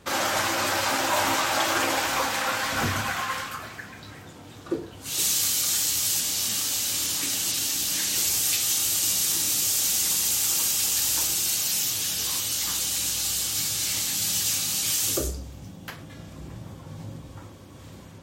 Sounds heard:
running water, toilet flushing